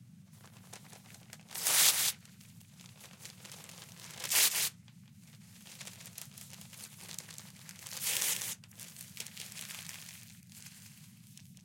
Assorted paper sounds.
crumple, news, paper, rip